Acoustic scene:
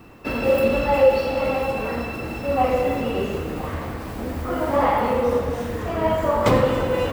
subway station